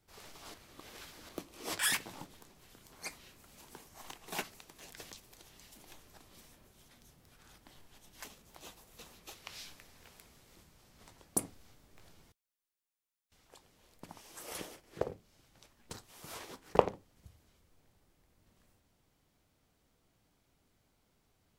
concrete 12d squeakysportshoes onoff
Putting squeaky sport shoes on/off on concrete. Recorded with a ZOOM H2 in a basement of a house, normalized with Audacity.
footstep, footsteps, step, steps